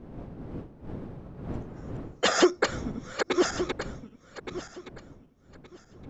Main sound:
cough